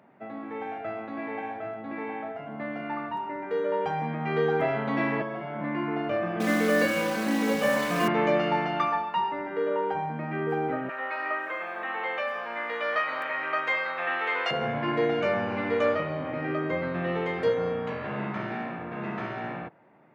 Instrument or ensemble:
solo piano